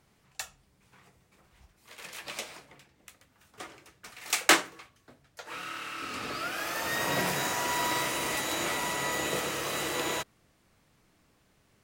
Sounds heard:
footsteps, light switch, vacuum cleaner